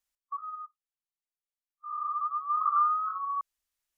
182776 18hiltc gun-being-loaded Isolated
Also brought the level up by 20dB. It almost sounds like a bird in the background.
anomaly, unknown, whistling, weird